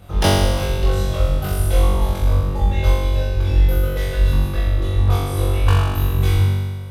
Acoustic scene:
car